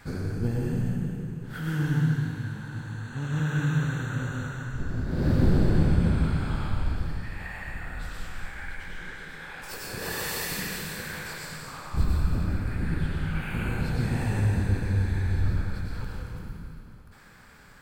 Ghost Whispers 1
Here's a creepy little whisper track I made in Adobe Premiere just messing around with the delay setting. I can see some uses for it, but none for me at the time, so I decided I'd put it up here!
Enjoy!